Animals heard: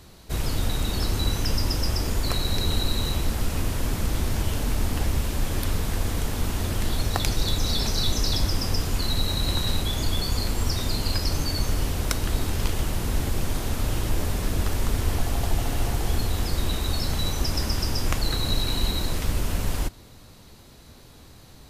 Ovenbird, Winter Wren